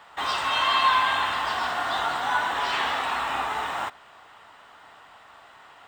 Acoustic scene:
residential area